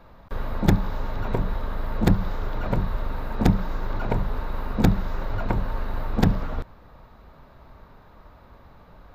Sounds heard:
car, motor vehicle (road), vehicle